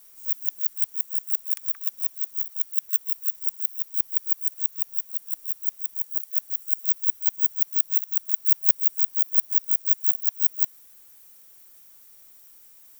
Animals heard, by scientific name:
Metrioptera saussuriana